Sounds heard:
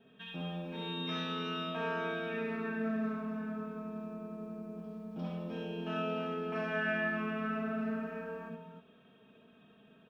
guitar, plucked string instrument, musical instrument, music